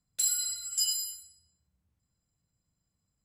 Ooops, dropped a small spanner on the concrete floor of my garage.